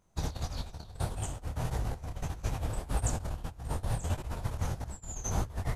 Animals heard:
Ovenbird, Tufted Titmouse